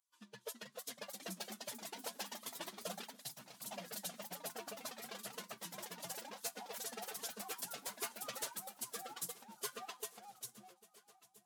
Africa Pavillion Drum Jam
Recording of a rather hot impromptu African drum jam made at the Africa Pavillion, World Expo, Shanghai China.
Sony PCM-D50